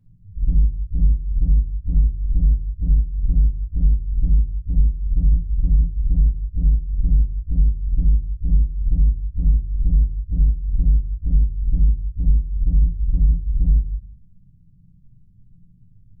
Most common sound we hear from outside the club.